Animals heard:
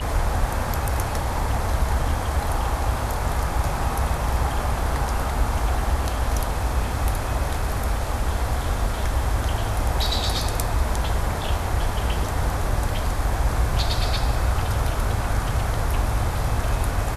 Red-winged Blackbird